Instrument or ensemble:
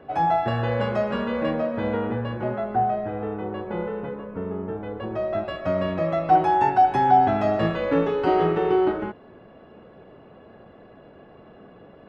solo piano